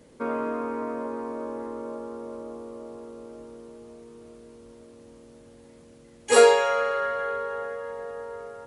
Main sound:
bird chirp